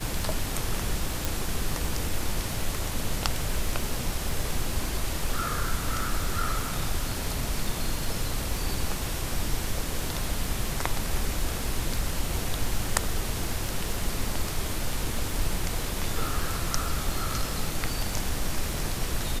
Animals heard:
American Crow, Winter Wren